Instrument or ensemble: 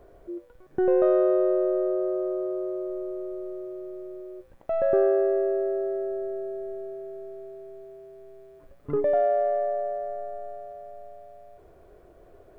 electric guitar